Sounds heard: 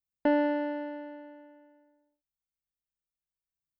piano, keyboard (musical), musical instrument, music